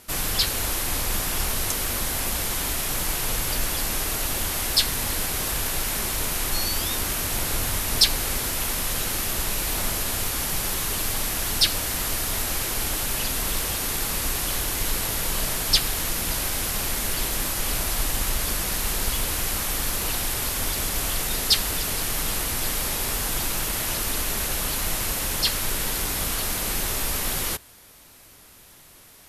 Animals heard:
Hawaii Amakihi, House Finch, Japanese Bush Warbler